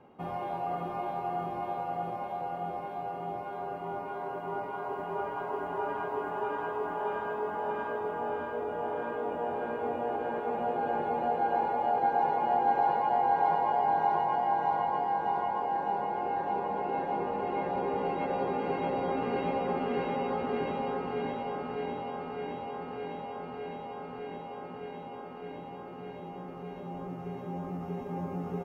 Granular processed piano